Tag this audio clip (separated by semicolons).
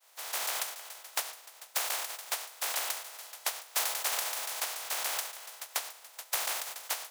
dance; funk